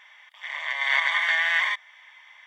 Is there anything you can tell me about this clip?
blow.nose.05
daxophone, friction, idiophone, instrument, wood